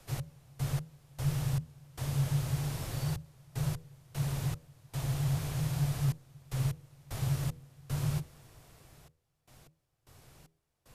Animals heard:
Black-throated Green Warbler